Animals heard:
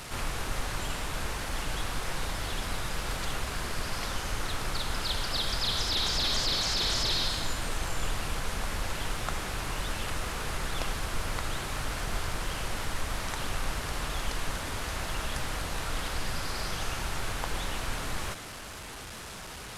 Black-throated Blue Warbler, Blackburnian Warbler, Ovenbird, Red-eyed Vireo